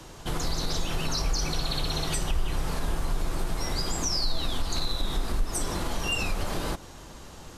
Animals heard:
Rufous-collared Sparrow